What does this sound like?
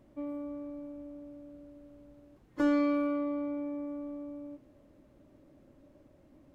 A sitar playing the same note multiple times. Natural , un-processed. This was recorded on a Zoom H4.